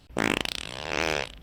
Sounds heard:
fart